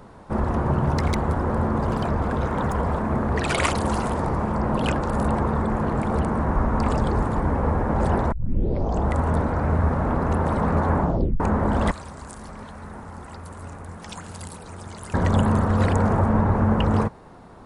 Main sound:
waves